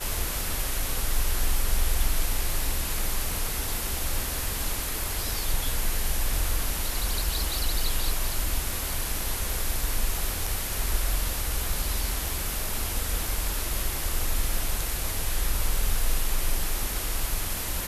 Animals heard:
Hawaii Amakihi